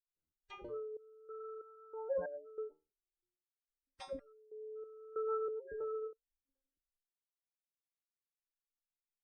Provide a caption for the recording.
pvc fujara samples 3
Some phrases and swooshes, etc. of PVC fujara flute in D
ethnic-instruments, fujara, overtone-flute, overtones, pvc-fujara, sample, woodwind